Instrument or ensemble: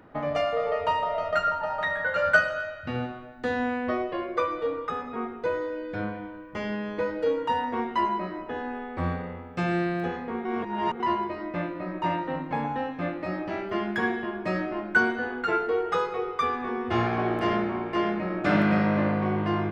solo piano